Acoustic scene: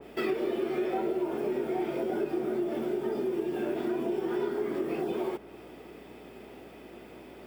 park